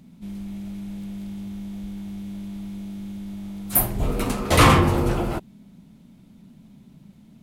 A simple elevator ride between 4 floors: Doors closing, cabin moving, stop, doors opening. Recorded with a Zoom H2N in X/Y stereo mode.